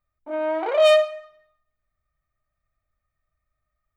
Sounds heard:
brass instrument, musical instrument, music